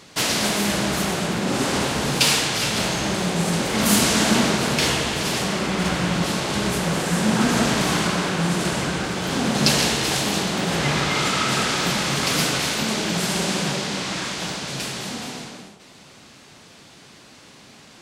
steel factory009
Unprocessed stereo recording in a steel factory.
industrial, noise